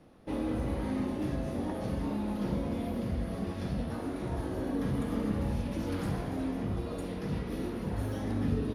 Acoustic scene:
crowded indoor